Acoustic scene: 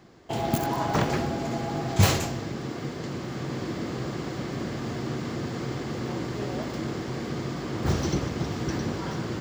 subway